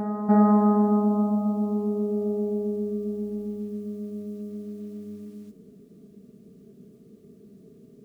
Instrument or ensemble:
dan tranh